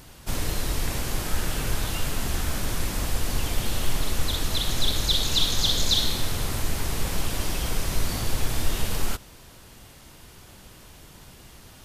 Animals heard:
Ovenbird, Red-eyed Vireo